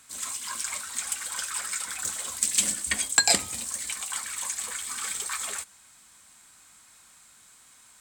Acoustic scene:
kitchen